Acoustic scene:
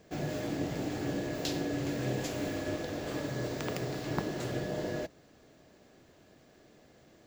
elevator